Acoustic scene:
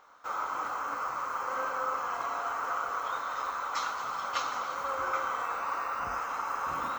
park